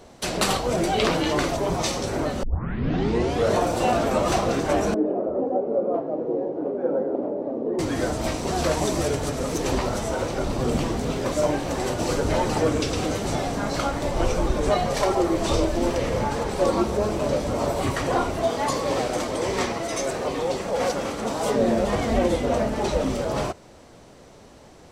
There are more flea markets in Budapest. This sounds made from me in the flea markets of city-park, its name is Pecsa.